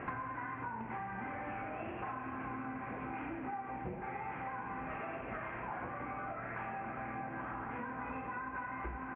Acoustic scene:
cafe